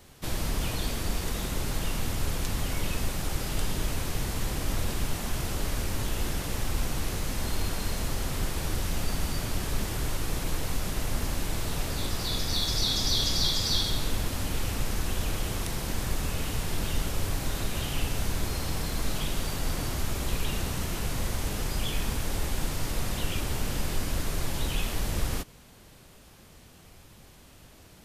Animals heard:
Black-throated Green Warbler, Ovenbird, Red-eyed Vireo